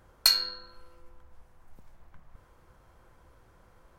Teng pole hit
Recorded with a Sony PCM-D50.
Hitting a metal pole.
metal, pole, hitting, hit, iron, sound, percussive